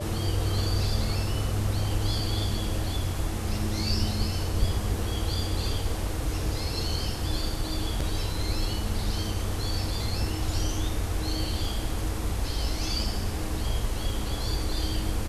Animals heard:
American Goldfinch